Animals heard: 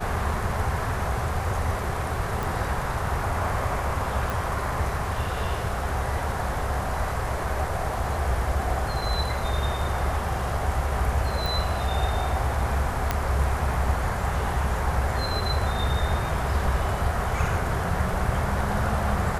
Black-capped Chickadee